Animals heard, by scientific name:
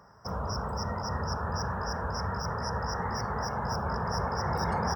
Eumodicogryllus bordigalensis